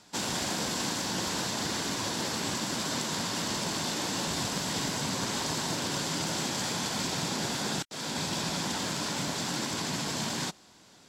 The sound of Copper Creek Falls at Disney's Wilderness Lodge
waterfall, water, nature, ambience, flow